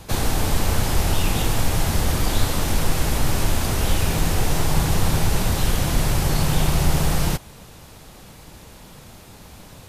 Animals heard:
Red-eyed Vireo